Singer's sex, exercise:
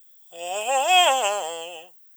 male, arpeggios